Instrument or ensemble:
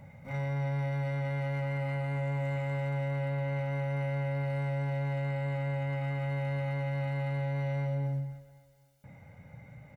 cello